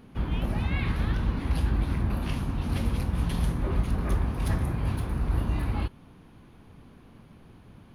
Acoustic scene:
park